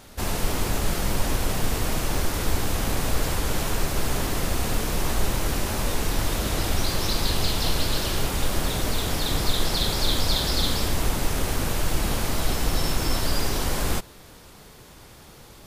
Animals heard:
Black-throated Green Warbler, Northern Waterthrush, Ovenbird